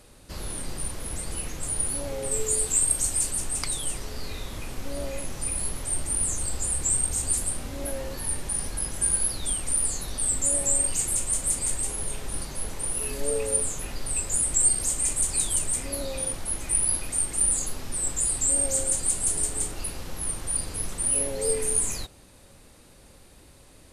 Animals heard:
Chestnut-capped Brushfinch, unidentified bird